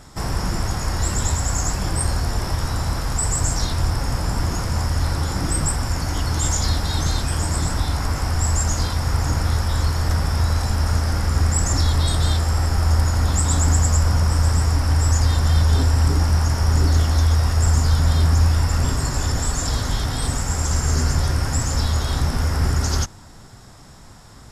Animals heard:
Black-capped Chickadee